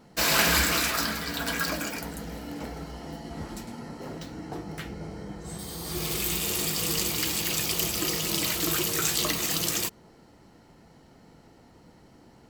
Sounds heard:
running water, toilet flushing